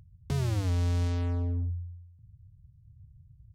Jungle Bass Hit F0
Jungle Bass [Instrument]